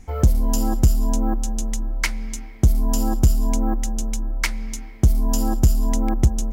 This is a beat i made on easybeats app . its a calm dark sounding type of instrumental.
beat, chill, dark, Hiphop, instrumental, lofi, music, Rap, RnB, slow